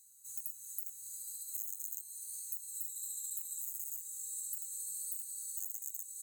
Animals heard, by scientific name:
Poecilimon macedonicus